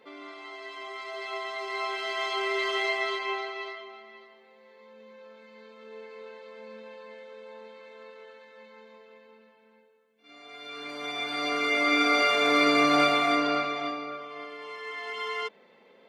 Just a short lonley tune I did in GarageBand,good for a reflective or longing backdrop...